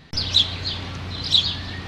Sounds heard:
bird, wild animals, animal